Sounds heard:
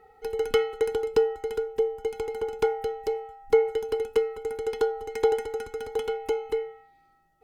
dishes and pots and pans, domestic sounds and home sounds